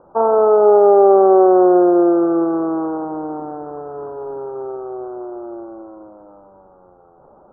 HLS Entwarnung Köln-Niehl
Unbearbeitete und nicht übersteuerte Aufnahme einer HLS273 Sirene in Köln bei der großen Sirenenprobe im Oktober 2015. Signal: Warnung.
Unedited Recording of a german electro/mechanical/pneumatical-siren (type HLS273, manuf. by company Hörmann) at the big siren-testing in the Cologne area, in october 2015. Signal: all-clear.
raid, defense, sirene, signal, all-clear, emergency, allclear, siren, warning, disaster, mechanical, alarm, civil